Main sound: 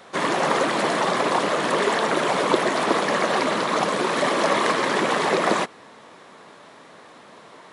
rain